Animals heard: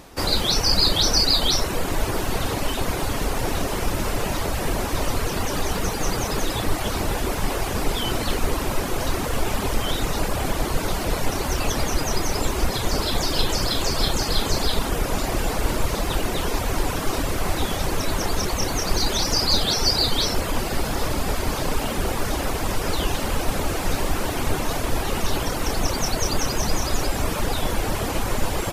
Blue-headed Vireo, Common Yellowthroat, Golden-crowned Kinglet, Ovenbird, Yellow-rumped Warbler